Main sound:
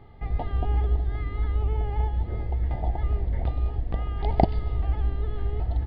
mosquito